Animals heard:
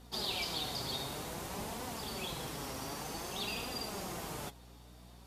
Black-throated Green Warbler, Ovenbird, Red-eyed Vireo